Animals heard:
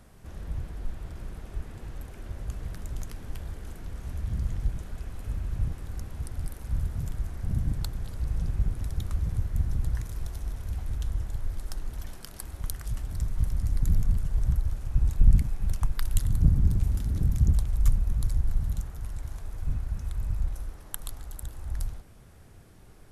Tufted Titmouse